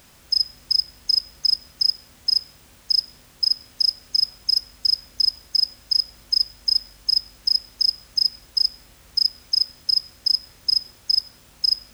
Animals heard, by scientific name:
Gryllus bimaculatus